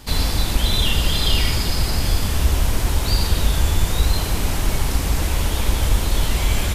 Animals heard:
Eastern Wood pewee, Pine Warbler, Veery